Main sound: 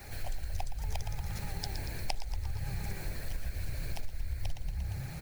mosquito